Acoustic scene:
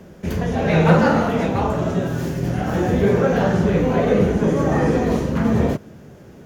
crowded indoor